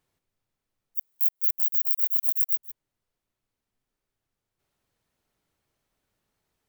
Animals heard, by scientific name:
Phaneroptera falcata